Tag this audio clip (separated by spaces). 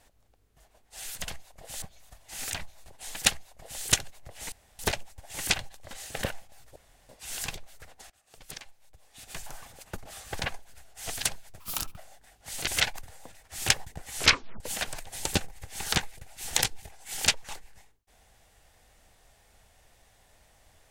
flip book fast turn flipping pages page